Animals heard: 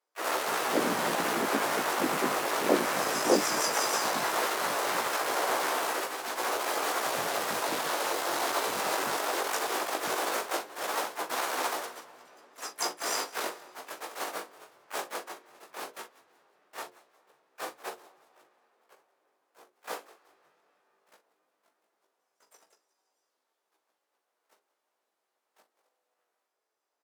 Yellow-rumped Warbler